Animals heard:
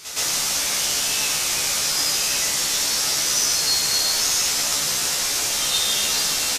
American Robin, Black-throated Green Warbler, Hermit Thrush